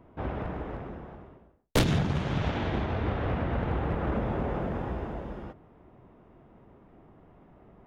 Tank Shots
army, fire, firing, shooting, tank, technology, war